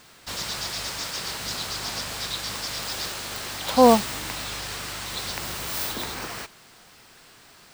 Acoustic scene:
park